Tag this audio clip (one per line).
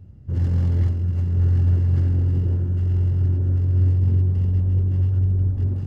car-crassing-metal-bridge
space-ship
taking-off